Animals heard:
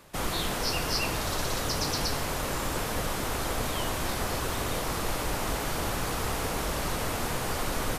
Fox Sparrow